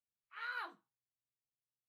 female shout 01
female shouting sound effect
shouting, shout, female